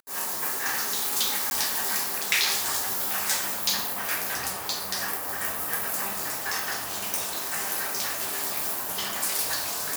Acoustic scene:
restroom